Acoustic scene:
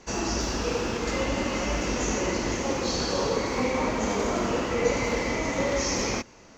subway station